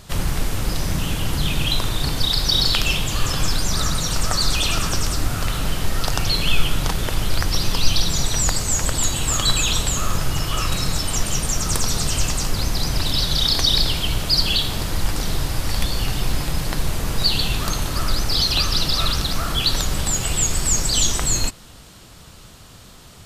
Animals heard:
American Crow, Black-and-white Warbler, Black-throated Green Warbler, Mourning Warbler, Red-eyed Vireo, Tennessee Warbler, Wood Thrush, Yellow-rumped Warbler